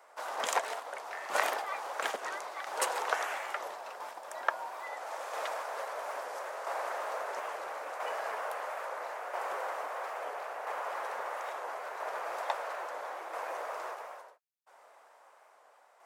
Footsteps Walking Boot Pontoon to Standstill Faint Aircraft
A selection of short walking boot sounds. Recorded with a Sennheiser MKH416 Shotgun microphone.
water, sfx, boots, pontoon, outdoors, walking, footsteps, foley, walkingboots, atmos, walk